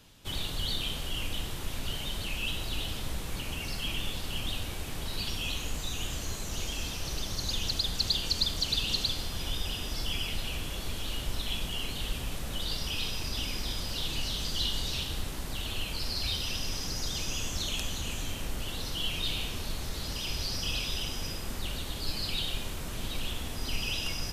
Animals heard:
Black-and-white Warbler, Black-throated Blue Warbler, Dark-eyed Junco, Ovenbird, Red-eyed Vireo